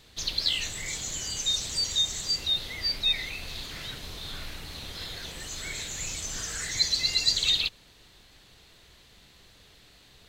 The recorded souns are a choir of birds in spring dawn - in ours garden about 4,30 hours.
bird, chor, dawn